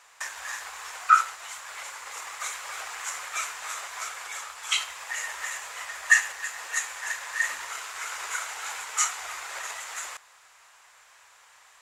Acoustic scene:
restroom